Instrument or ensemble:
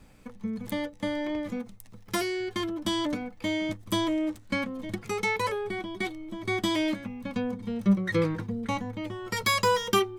acoustic guitar